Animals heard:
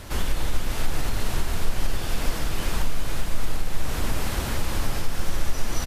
Black-throated Green Warbler